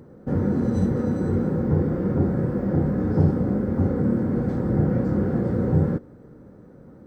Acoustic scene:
subway